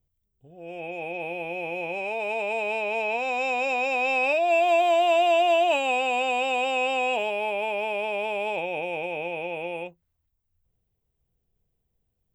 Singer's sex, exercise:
male, arpeggios